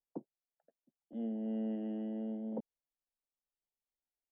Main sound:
sigh